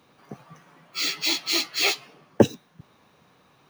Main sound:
sniff